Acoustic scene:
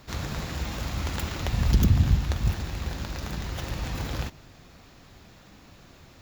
residential area